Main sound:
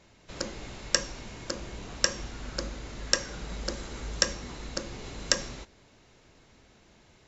valve